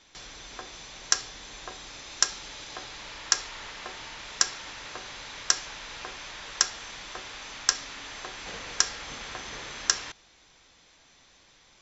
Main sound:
valve